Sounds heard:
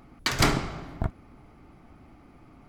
slam, door, domestic sounds and home sounds